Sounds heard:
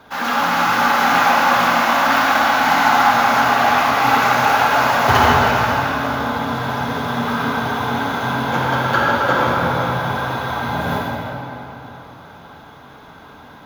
running water, toilet flushing